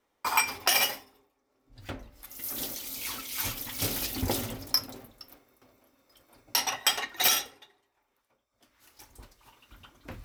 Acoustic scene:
kitchen